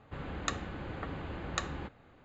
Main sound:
valve